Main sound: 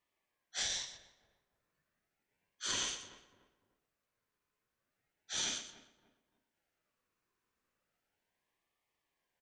sniff